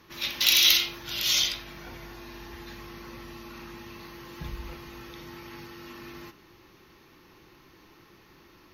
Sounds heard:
running water